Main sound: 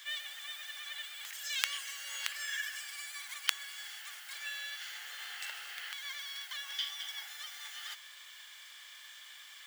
mosquito